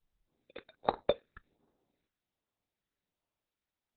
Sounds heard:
crushing